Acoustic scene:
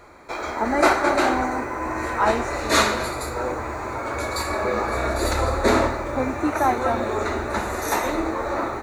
cafe